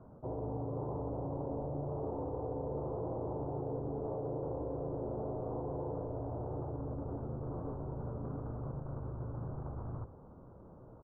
cymbal lo01
A few very strange tracks, from a down-pitched cymbal.
horror, noise, strange, processed, ambience, scream, cymbal, low